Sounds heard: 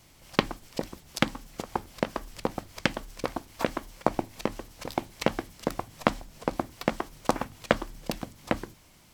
run